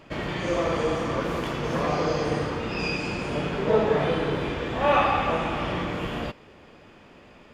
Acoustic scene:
subway station